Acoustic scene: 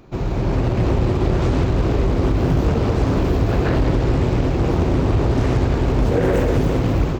subway station